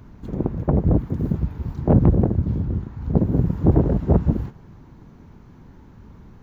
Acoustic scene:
street